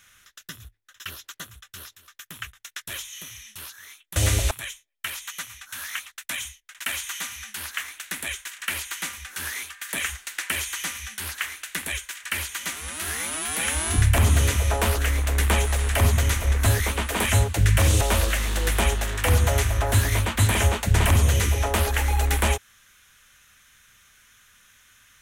crunch beat 132 BPM M
Stereo beat with some Melody/bass. Made in my daw.
All for the pack, the beats 'n stuff pack!
kick, big, beat, bass, break, beatbox